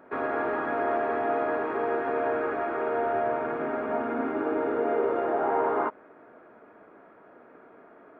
Analogue Pt1 24-1
yet another mid frequency bandpassed setting with the slow LFO of the RS3, very subtle Ringmod and modulated analog delay, working more as a chorus than delay.
ambient, prophet08, rs3, string-pad